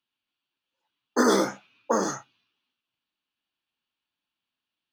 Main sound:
throat clearing